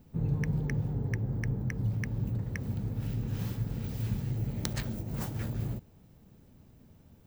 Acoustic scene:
car